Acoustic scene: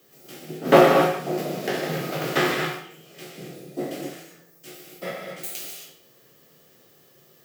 restroom